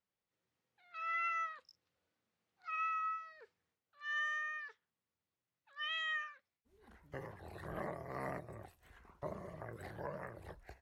This is a morphagene reel with an assortment of animal noises.